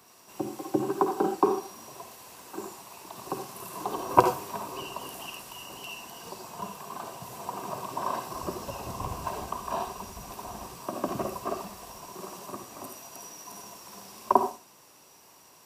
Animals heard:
Kikuyu White-eye